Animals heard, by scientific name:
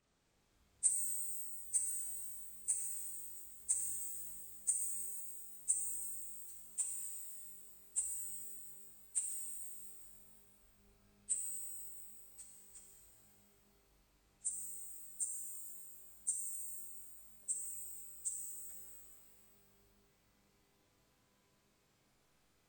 Leptophyes laticauda